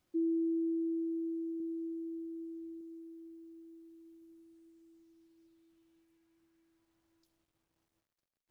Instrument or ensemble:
vibraphone